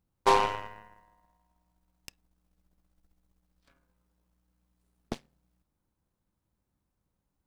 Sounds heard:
snare drum, drum, percussion, musical instrument, music